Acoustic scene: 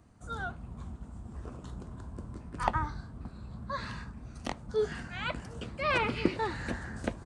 park